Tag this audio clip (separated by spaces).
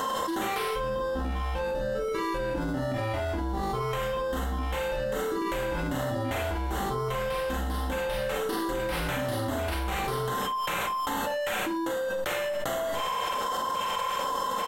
Pixel loop